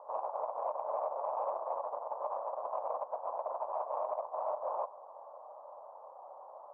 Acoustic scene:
residential area